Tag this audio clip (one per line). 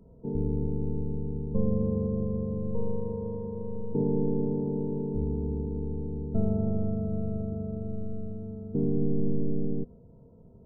soundscape
dark
electric-piano
ambient
deep
musical
bass